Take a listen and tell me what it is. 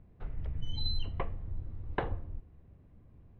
A mono recording of a fairly squeaky wooden door with a metal knocker opening. This was recorded on a Fostex FR-2 LE with AT897 mic.
wooden, opening, squeak, door, knocker